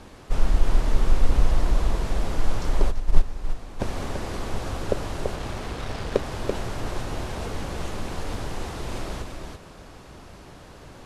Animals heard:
Hawaii Amakihi